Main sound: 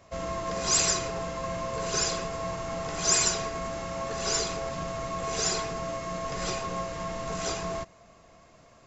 slide rail